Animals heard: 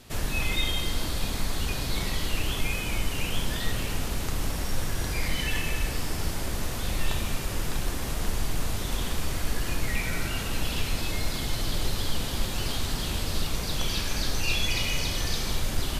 Black-throated Green Warbler, Ovenbird, Red-eyed Vireo, Rose-breasted Grosbeak, Wood Thrush